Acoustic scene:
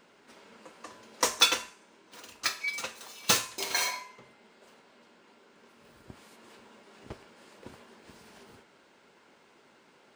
kitchen